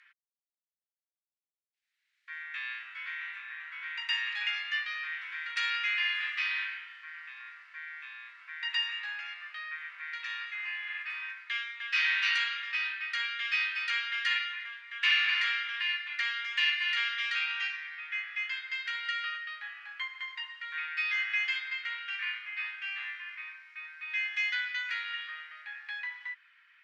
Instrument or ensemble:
solo piano